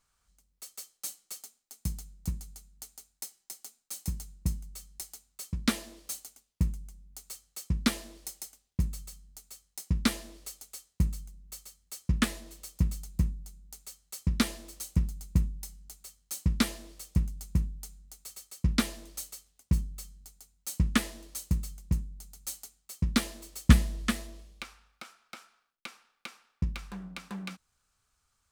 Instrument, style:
drum kit, afrocuban